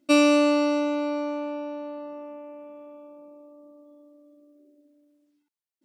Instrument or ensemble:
harpsichord